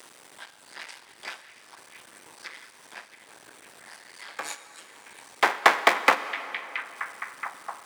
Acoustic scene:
kitchen